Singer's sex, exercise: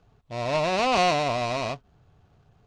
male, arpeggios